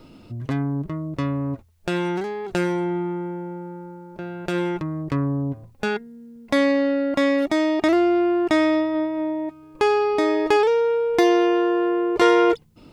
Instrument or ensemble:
acoustic guitar